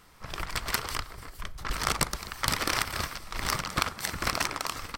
paperbag crumbling
from a McDonalds bag
bag, brumbling, crumble, crushing, paper, paper-bag